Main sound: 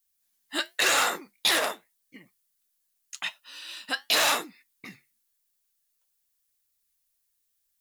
throat clearing